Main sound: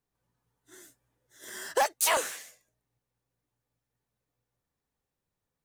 sneeze